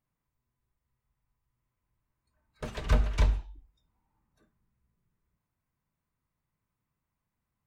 The sound of a locked door being interacted with.
Door, Game, Locked